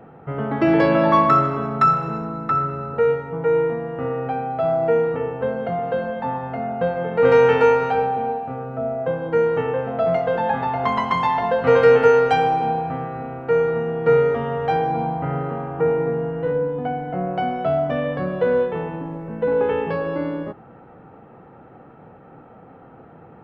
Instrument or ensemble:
solo piano